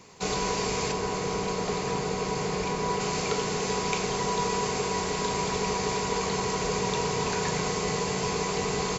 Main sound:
pump